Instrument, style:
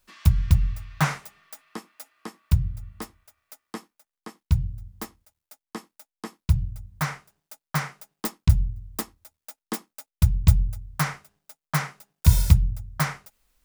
drum kit, rock